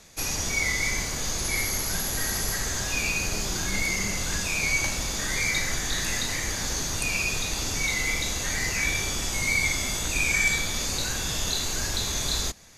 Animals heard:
Amazonian Barred-Woodcreeper, Dull-capped Attila, White-necked Thrush